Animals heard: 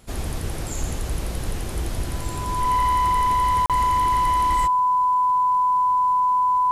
unidentified bird